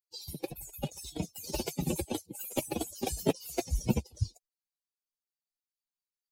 Techno retardo drums shmorfed into gurglingness.
glitch, syth, grains, granular